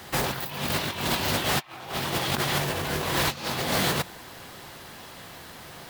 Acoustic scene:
elevator